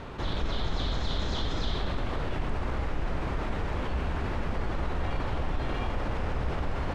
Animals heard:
Ovenbird, Red-breasted Nuthatch